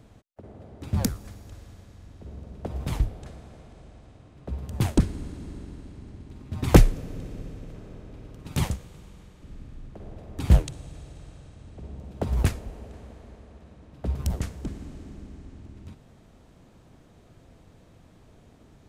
lazer tennis
futuristic tennis game
tennis, sport